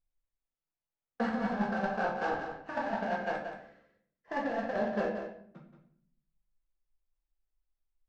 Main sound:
laughter